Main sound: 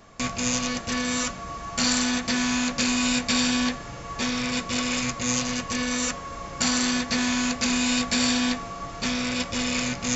slide rail